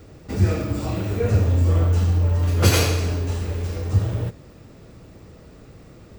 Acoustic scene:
cafe